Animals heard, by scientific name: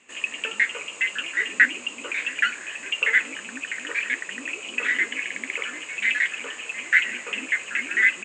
Boana bischoffi, Boana faber, Leptodactylus latrans, Sphaenorhynchus surdus